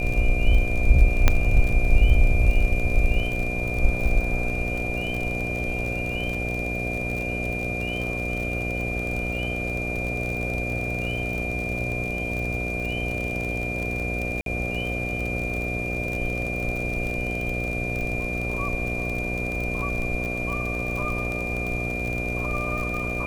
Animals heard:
Canada Goose